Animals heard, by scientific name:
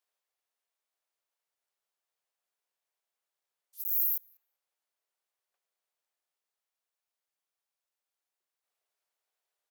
Eupholidoptera forcipata